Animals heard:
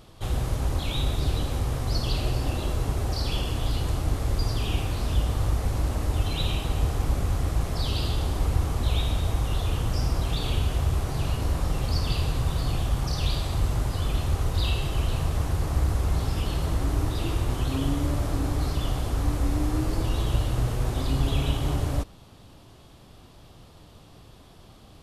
Red-eyed Vireo